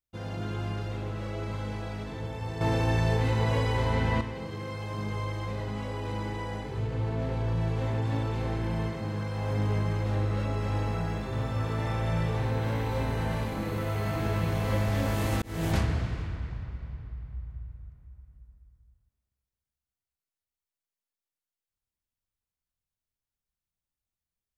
Cinematic Music-03
A brand new cinematic track ive been working on lately.
I would love to see what you did with the track
Enjoy.